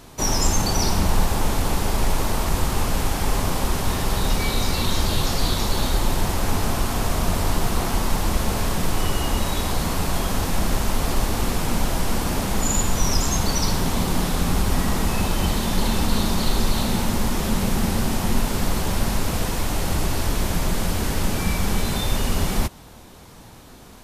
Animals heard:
Brown Creeper, Hermit Thrush, Ovenbird